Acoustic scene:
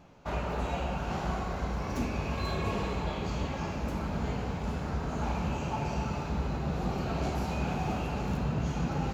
subway station